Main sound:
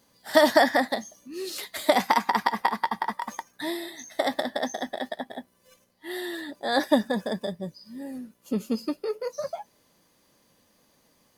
laughter